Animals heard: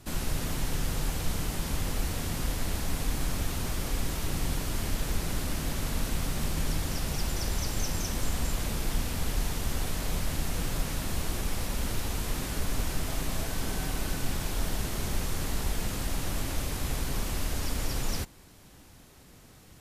Blackburnian Warbler